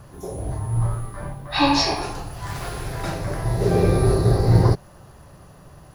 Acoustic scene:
elevator